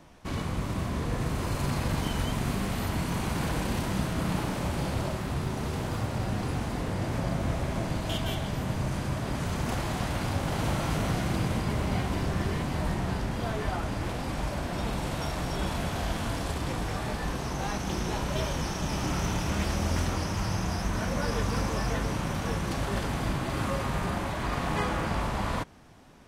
traffic medium night crickets busy intersection throaty motorcycles mopeds cars people nearby trying to be ambient but some close stuff Kampala, Uganda, Africa 2016
Africa, Uganda, busy, cars, crickets, intersection, medium, mopeds, motorcycles, night, people, throaty, traffic